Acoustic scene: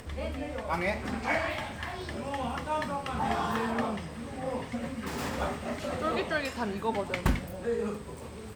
restaurant